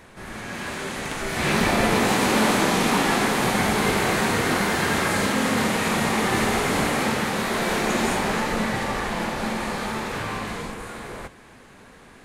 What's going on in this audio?
Japan Matsudo Pachinko Doors Open Short 2
I recorded the sound of several pachinko parlors (vertical pinball machines, for recreation and gambling), in Matsudo, Chiba, east of Tokyo. Late October 2016. Most samples recorded from outdoors, so you can hear the chaotic cacophony of game sounds when the doors open.
Computer, Chiba, Stereo, Doors, Japanese, Urban, Casino, Game, Sliding-Doors, Gambling, Pachinko, Cacophonic, City, Noise